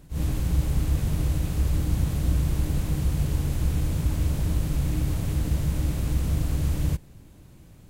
Roomtone Studio 1.09 Rear
Rear recording of surround room tone recording.
roomtone, sound, sounddesign, surround